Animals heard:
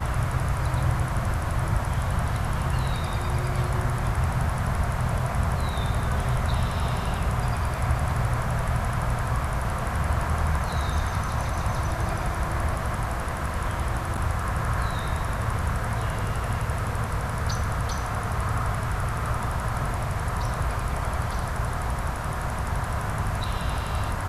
Red-winged Blackbird, Swamp Sparrow